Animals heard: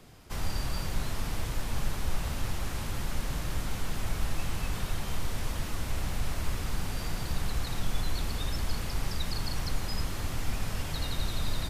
Black-throated Green Warbler, Swainson's Thrush, Winter Wren